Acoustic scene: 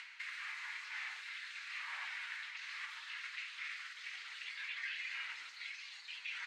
restroom